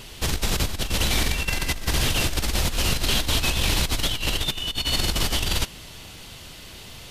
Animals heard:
Red-eyed Vireo, Scarlet Tanager, Wood Thrush, Yellow-rumped Warbler